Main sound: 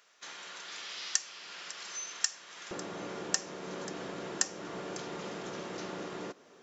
valve